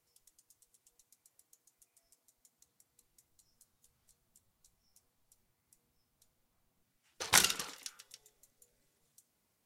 Bicycle falling over with wheel spin, 6 takes
A bicycle repeatedly dropped on grass with resulting wheel spoke spin
chain, fall, grass, spin